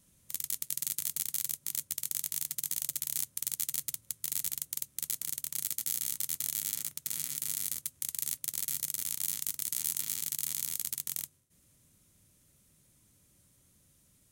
Electric Sparks
Sparks generated from a 35,000 volt DC Universal power supply
Equipment:
DPA 4060 stereo pair
Schoeps miniCMIT, Schoeps CMC 5U with MK8 capsule
Sound Devices MixPre-6
cracking, cracks, electric, electrical, electricity, glitches, glitching, heat, high, hot, ion, iron, power, sizzle, sizzling, spark, sparkling, sparks, supply, voltage